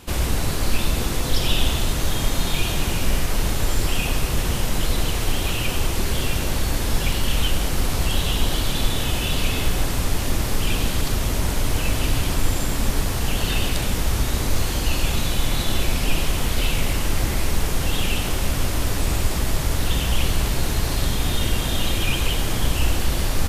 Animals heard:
Red-eyed Vireo, Veery